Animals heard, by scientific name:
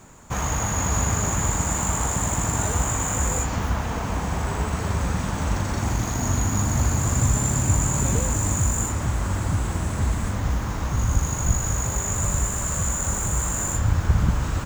Tettigonia cantans